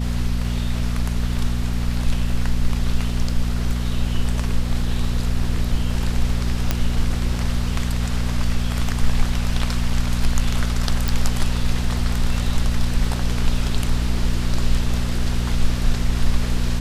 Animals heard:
Red-eyed Vireo